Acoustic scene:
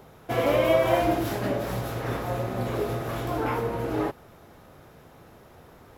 cafe